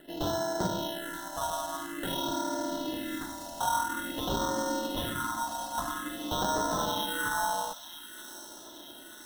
THAILAND WAT PHRATHAT DOI SUTHEP BELLS
Bells recorded in Wat Phrathat Doi Shutep, temple near Chiang Mai in Thailand, december 2012.